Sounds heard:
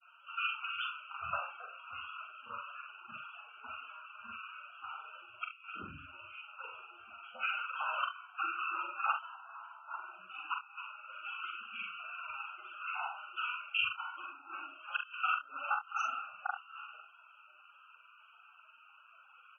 footsteps